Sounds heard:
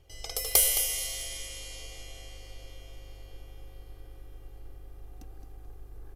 tap